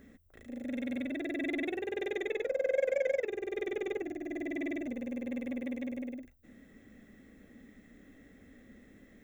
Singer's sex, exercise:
female, arpeggios